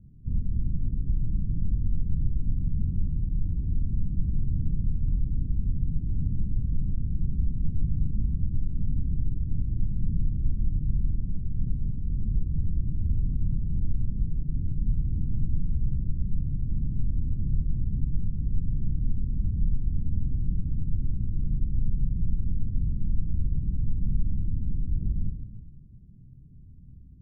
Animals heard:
Northern Waterthrush, Ovenbird